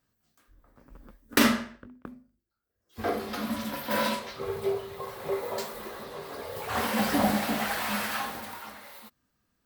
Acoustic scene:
restroom